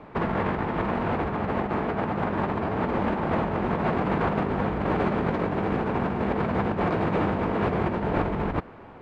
air conditioning 5
Hum of two air conditioning split-systems (outdoor part).
Recorded 2012-10-13.